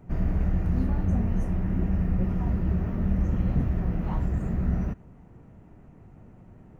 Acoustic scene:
bus